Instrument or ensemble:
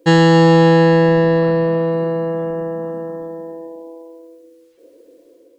harpsichord